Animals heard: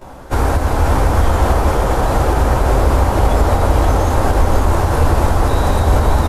Common Grackle